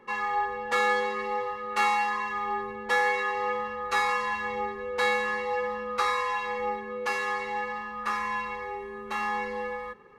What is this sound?
Churches of Ohrid 1
Churchbells in Ohrid Macedonia
field-recording, ohrid